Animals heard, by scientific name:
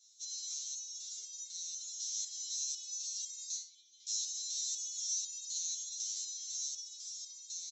Magicicada cassini